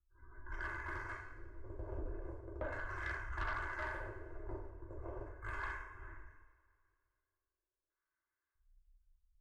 mixing potato salad